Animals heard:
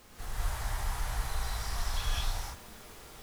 American Goldfinch